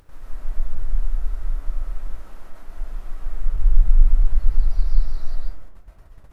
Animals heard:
Yellow-rumped Warbler